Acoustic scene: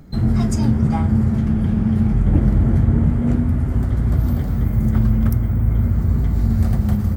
bus